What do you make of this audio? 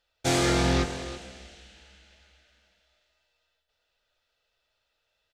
guitar and drums (1/4) 90bpm Fsus